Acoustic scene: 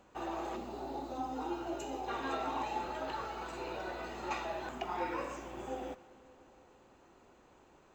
cafe